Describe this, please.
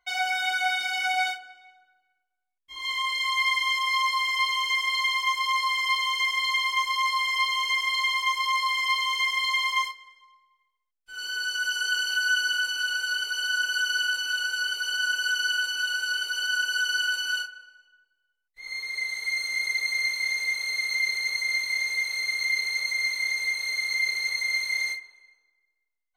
Made in FL Studio 12 |
Extensions Used: Direct Wave |
First Note: C1 |
Second: F1 |
Third: C2 |
4th: F2, and so on |